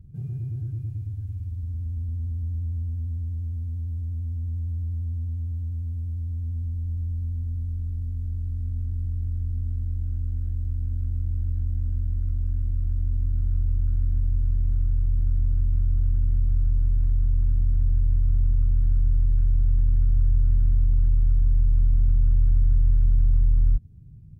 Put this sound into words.
This sound was created using three Korg Monotrons (Original, Duo and Delay) with the help of a Behringer V-amp2 for FX and feedbacks. All the sounds were manipulated in real-time, no post-processing was done to the track. Ideal for sampling and create new SFX or for ambiances. The title correspond to the date when the experiment was done.
Movie, Free, Cinematic, Dark, Spooky, Ambiance, Ambient